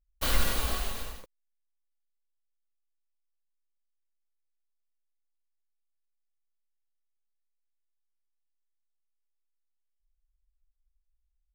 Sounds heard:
bathtub (filling or washing), domestic sounds and home sounds